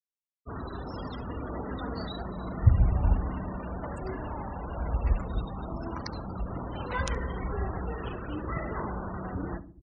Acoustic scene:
residential area